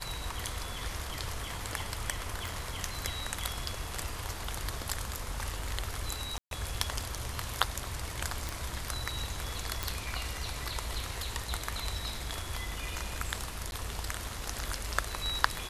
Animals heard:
Black-capped Chickadee, Northern Cardinal